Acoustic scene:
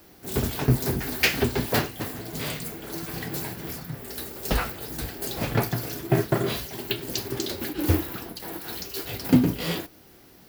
kitchen